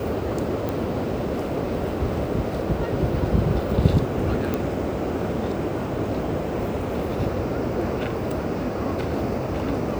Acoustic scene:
park